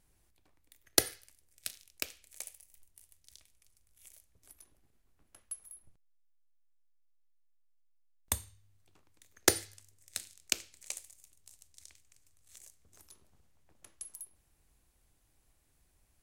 Crunching glass shards 2
Crushing and crunching glass by foot, well... Shoe.
Tiny glass particles colliding when stepped on, crunching them. Then lifting shoe, a tiny shard falls off and bounces.
Recorded with:
Zoom H4n op 120° XY Stereo setup
Octava MK-012 ORTF Stereo setup
The recordings are in this order.